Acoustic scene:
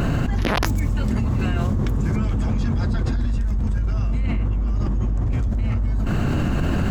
car